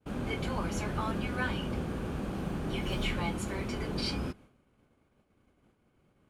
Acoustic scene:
subway